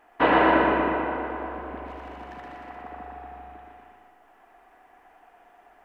Acid one-shot created by remixing the sounds of
acid one-shot tb 303 synth